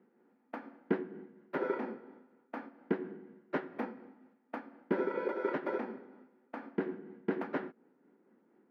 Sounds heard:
snare drum, drum, percussion, musical instrument, music